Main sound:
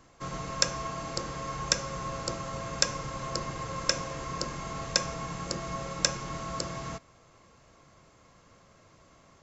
valve